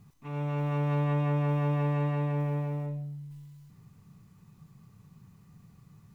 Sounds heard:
bowed string instrument, musical instrument, music